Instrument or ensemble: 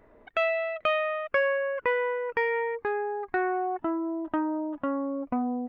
electric guitar